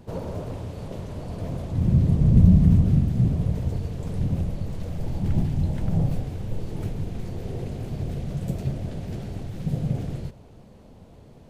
AMBIENT LOOP - Perfect Spectacular Hi-Quality Rain + Thunderstorm 002
A medium length seamless loop of thunder and lightning that crackles, booms and rumbles. Quite spectacular, very heavy bass and extremely high quality audio. Recorded with a H4 Handy Recorder.
thunder, rainfall, thunderstorm, weather, field-recording, outdoors, shower, perfect, bass, nature, rumble, clear, clean, rain, sprinkle, spectacular, deep, rolling, loop, loud